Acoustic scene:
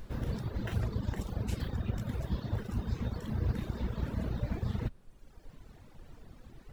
residential area